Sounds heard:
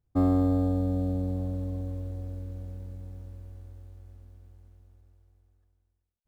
acoustic guitar, guitar, plucked string instrument, musical instrument, music